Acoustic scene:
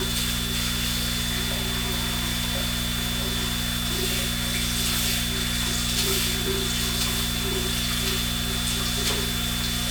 restroom